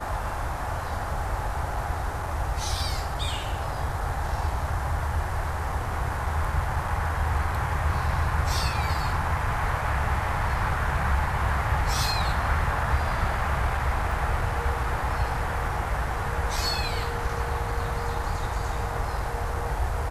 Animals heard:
Gray Catbird, Yellow-bellied Sapsucker